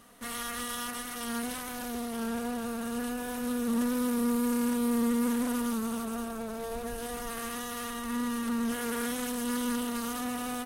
fly noise recorded using Sony MC-907 microphone